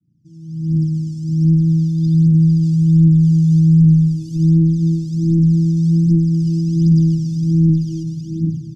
violin E'ish
bogey, terrifying, terror, thrill, background-sound, nightmare, dramatic, anxious, phantom, ghost, sinister, suspense, creepy, spooky, violin, scary, weird, drama